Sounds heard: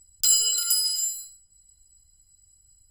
chink and clink, glass